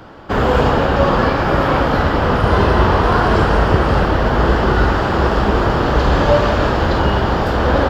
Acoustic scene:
residential area